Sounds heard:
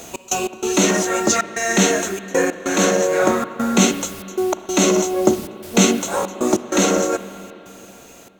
human voice